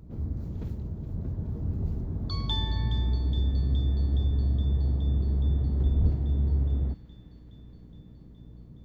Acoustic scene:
car